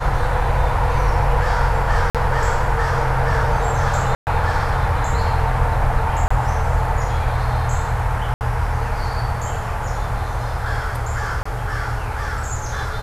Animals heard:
American Crow, Black-capped Chickadee, Gray Catbird, Northern Cardinal